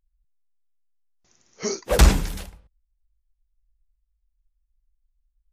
HammerAttack game voice for rpg for rpg games.
attack, fighting, game, rpg, sound